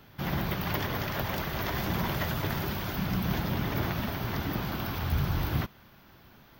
Thunderstorm Lincoln NE 9 8 15
A thunderstorm that rolled across Lincoln, Nebraska early this morning.
field-recording, lightning, nature, rain, rainstorm, storm, thunder, thunderstorm, weather